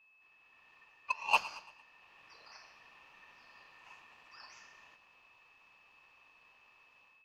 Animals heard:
Red-eyed Vireo